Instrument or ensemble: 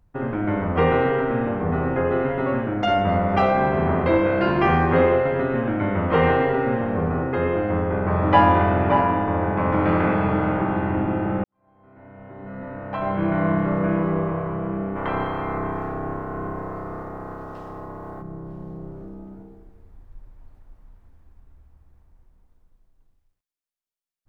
solo piano